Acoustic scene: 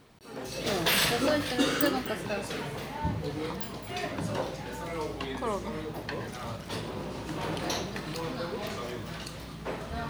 restaurant